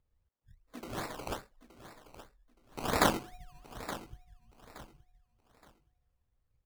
Door Handle
The sound of a hand pulling on the handle of a door, either to open the door or close it. Recorded by myself, using my own door.
close, open, handle, door